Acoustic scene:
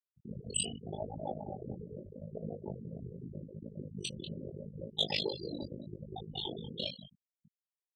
bus